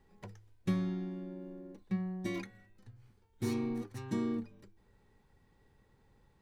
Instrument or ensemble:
acoustic guitar